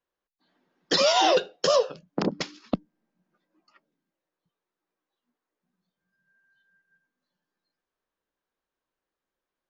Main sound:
cough